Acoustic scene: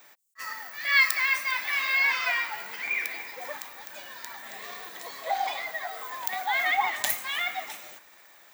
residential area